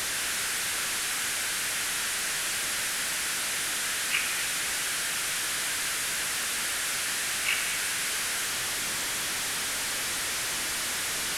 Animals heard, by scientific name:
Barbitistes serricauda